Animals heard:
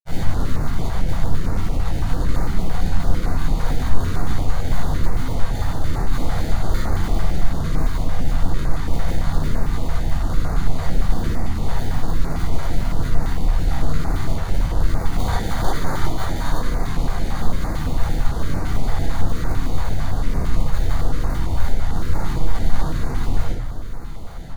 Ovenbird